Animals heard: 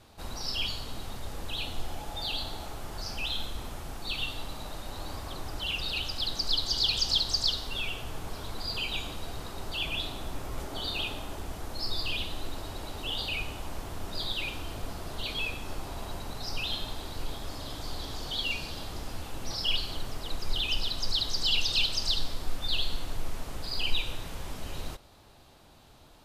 Dark-eyed Junco, Ovenbird, Red-eyed Vireo